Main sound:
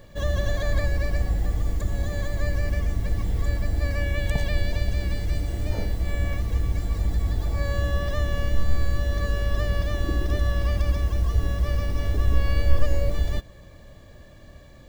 mosquito